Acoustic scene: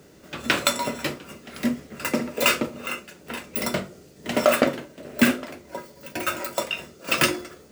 kitchen